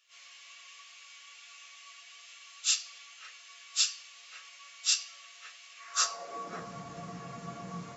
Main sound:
valve